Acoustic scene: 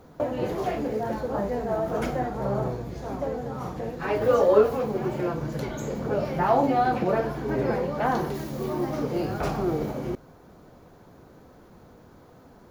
crowded indoor